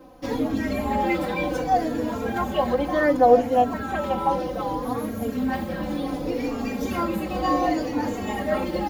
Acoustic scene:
crowded indoor